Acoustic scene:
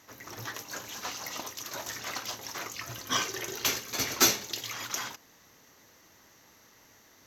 kitchen